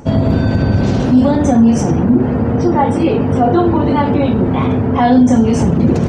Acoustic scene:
bus